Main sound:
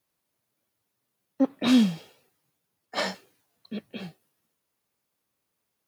throat clearing